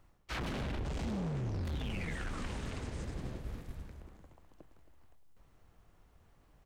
large alien structure exploding.